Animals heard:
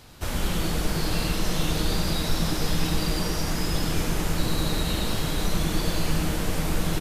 Black-throated Blue Warbler, Red-eyed Vireo, Winter Wren